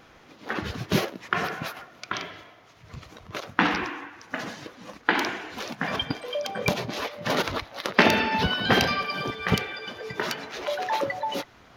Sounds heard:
footsteps, phone ringing